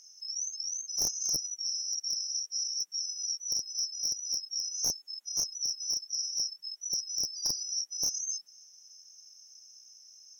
you can see it looking at the spectrogram. In Audacity, for example, select the spectrum view instead of the more commonly used waveform view. To get a decent resolution the spectrogram should have a relatively narrow FFT band (1024 or above), results are best in grayscale. The original stereo audio file was produced with GNU/GPL Enscribe 0.0.4 by Jason Downer, then converted to a single channel with Audacity
enscribe, steganography, watermark